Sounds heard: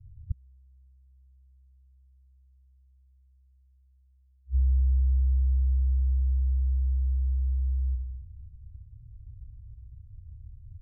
piano, keyboard (musical), musical instrument, music